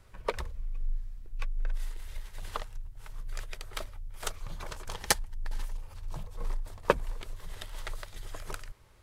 Opening and closing of glovebox in Ford Taurus with rummaging around